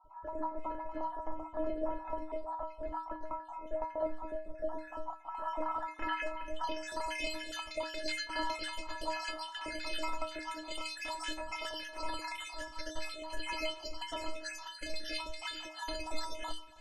Snow steps Tallinn 21.01 near sea
Recorded Tascam DR44WL at winter morning near baltic sea
walk, footstep, walking, Winter, foot, step, shoe